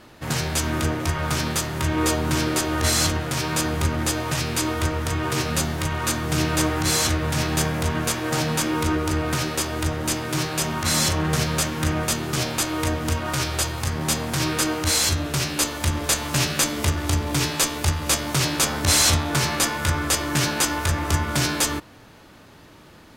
on my way
Rhytm recorded rather lofi on bad equipment and childish bontempi
harsh, lo-fi